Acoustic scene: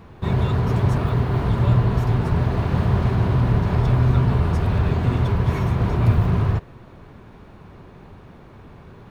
car